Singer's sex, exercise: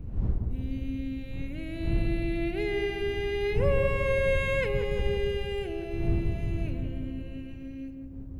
female, arpeggios